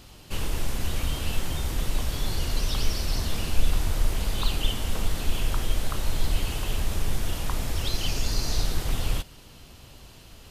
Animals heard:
Chestnut-sided Warbler, Hermit Thrush, Red-eyed Vireo